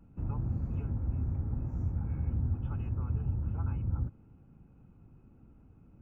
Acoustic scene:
car